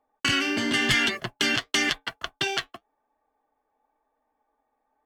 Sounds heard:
electric guitar, guitar, plucked string instrument, musical instrument, music